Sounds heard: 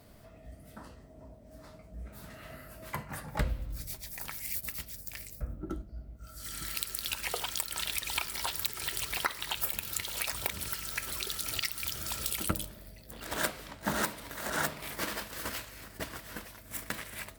running water, toilet flushing